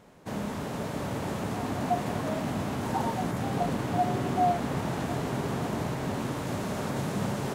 A stereo recording of wind blowing on a tree and aluminium tubular scaffolding. Rode NT4 in blimp> Fel battery Pre-amp > Zoom H2 line-in.